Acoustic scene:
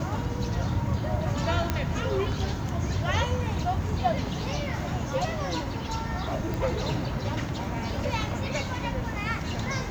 park